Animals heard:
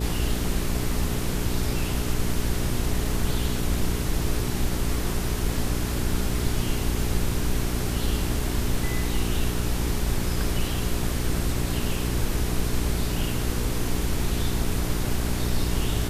Red-eyed Vireo